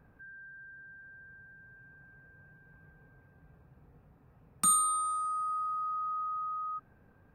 Bells Pitch Sampler
A series of single notes played and allowed to fully ring out on a set of orchestra bells.